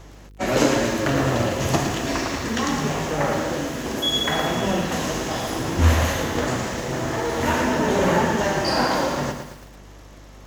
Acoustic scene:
subway station